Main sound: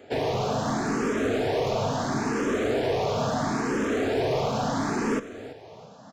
fan